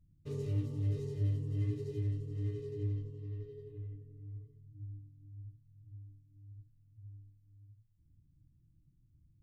A large metal pot suspended on a rubber band. The pot is hit while spinning.
sound-design, spin, spinning, resonant, pot, metal, hit, sound, metallic, wah, pan